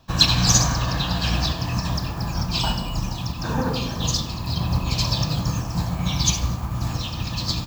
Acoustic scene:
residential area